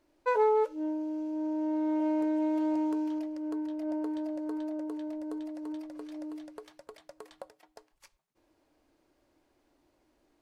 An atonal lick on the alto sax, ending with a long tone.